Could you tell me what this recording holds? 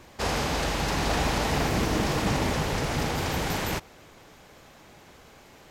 traffic heavy street cuba
Lots of throaty cars (vintage and otherwise) and trucks passing by a busy industrial street in Havana.
cars, traffic